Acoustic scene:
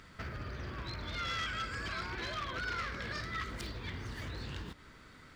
park